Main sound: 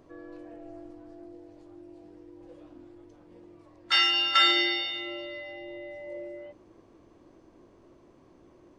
bell